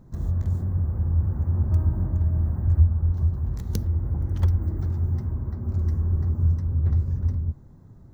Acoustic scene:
car